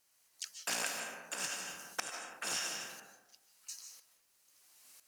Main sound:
throat clearing